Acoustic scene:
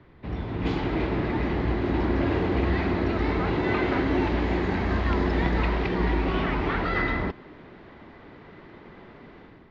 residential area